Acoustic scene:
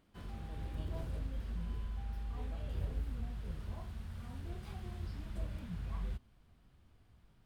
bus